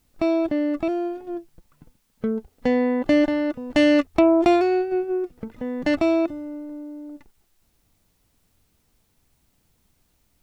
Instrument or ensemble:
acoustic guitar